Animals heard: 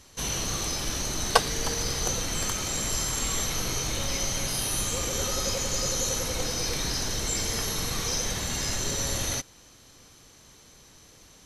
Amazonian Motmot, Undulated Tinamou, White-winged Becard, unidentified bird